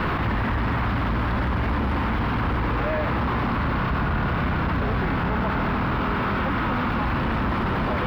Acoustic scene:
street